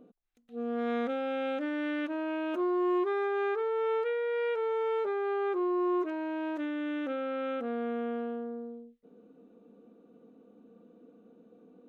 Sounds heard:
wind instrument and woodwind instrument, musical instrument, music